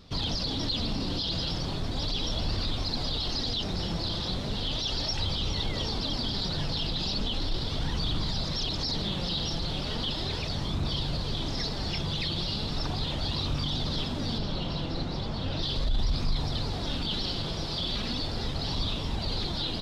02.Sparrows-in-a-Barn
Recording of sparrows in and outside the barn. Seagulls, crows and pheasant in a background. Sound fades to the inside of the barn in the middle of the track and then fades out again to the a outside.
barn, birds, birdsong, field, field-recording, sparrow